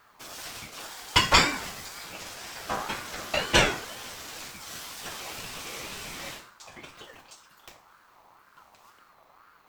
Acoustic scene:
kitchen